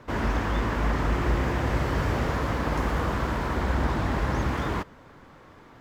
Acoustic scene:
street